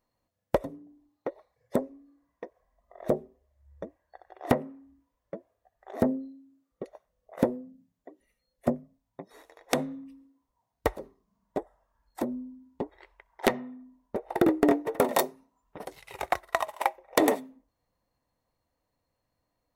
Baloon DIY Drum
Simple diy drum that I made using a baloon (:
Baloon, Drum, Drum-Kit, h5, Zoom, DIY, Drums